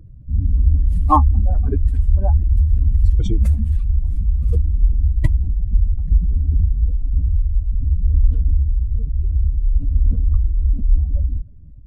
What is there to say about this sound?
Peaceful train cabin in the evening. Vladivostok - Khabarovsk
Train movement from inside the cabin. Soft and pulsating, some rattle. Recorded with Tascam DR-40.
A night to own. Staying up later than the group, watching over in exchange for privacy. Trading sleep for space and discovering a pattern, others tapped to the same deposit. With drowsy gazes we are bind in silence, mere repeating reflections against the dark.
rattle, vibrations, trans-siberian, rail-way, field-recording, train